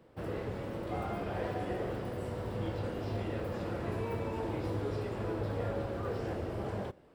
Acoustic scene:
subway station